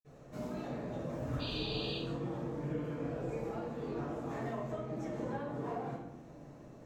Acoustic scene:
crowded indoor